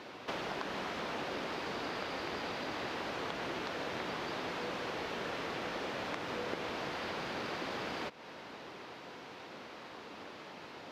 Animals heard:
Dark-eyed Junco